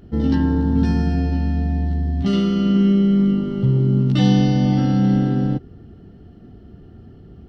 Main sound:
fire